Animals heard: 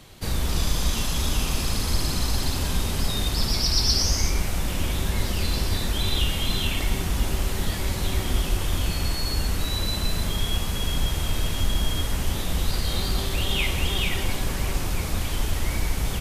Black-throated Blue Warbler, Eastern Wood pewee, Pine Warbler, Red Squirrel, Rose-breasted Grosbeak, Veery, White-throated Sparrow